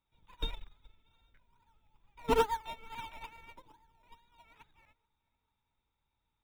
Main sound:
mosquito